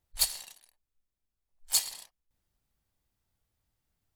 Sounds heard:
rattle